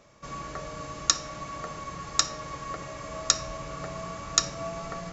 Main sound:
valve